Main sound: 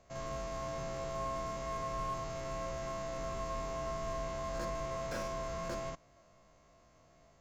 valve